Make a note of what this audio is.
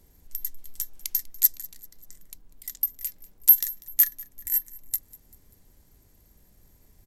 Rolling some shell casings around in my hand.
bullet, home-recording, casing, bullets, shell, metal, gun, shells, shell-casings, metal-noise